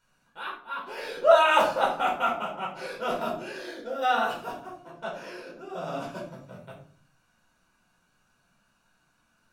smích muž zvláštní3
laughter, male, man, fun